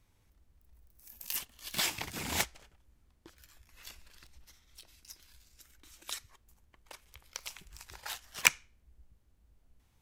Medical stuff in packaging. It is going out.
Recorded with Zoom H2. Edited with Audacity.
cardboard, foil, foley, packaging, unpacking